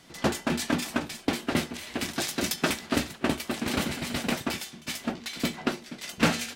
Sounds For Earthquakes - Pans Metal
I'm shaking some metal cooking pans. Recorded with Edirol R-1 & Sennheiser ME66.
suspense, metallic, shake, moving, stutter, movement, quake, waggle, shaked, kitchen, falling, motion, earthquake, rattle, shaking, collapsing, rumble, shudder, metal, noise, rumbling, stirred, iron, rattling, pan, collapse, pans, earth